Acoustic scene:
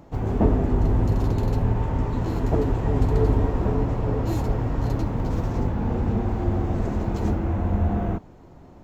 bus